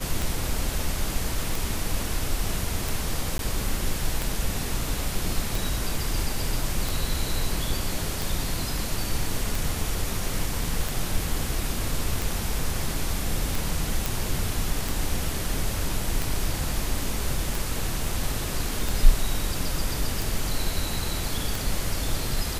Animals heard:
Winter Wren